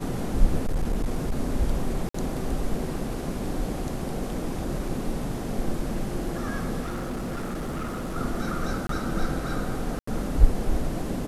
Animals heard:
American Crow